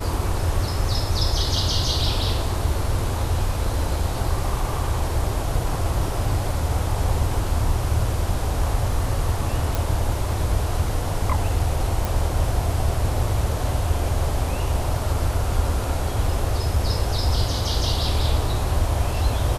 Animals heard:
American Goldfinch, Northern Waterthrush